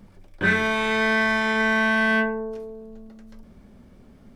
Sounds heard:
bowed string instrument, musical instrument, music